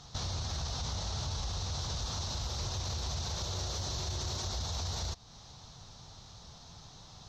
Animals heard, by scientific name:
Magicicada cassini